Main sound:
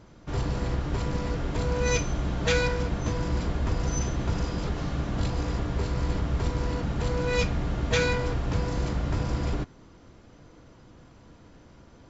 slide rail